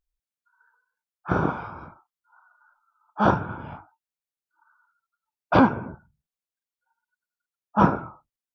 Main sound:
sigh